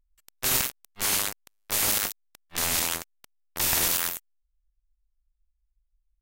created by importing raw data into sony sound forge and then re-exporting as an audio file.